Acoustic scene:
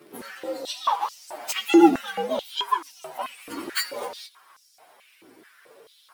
restaurant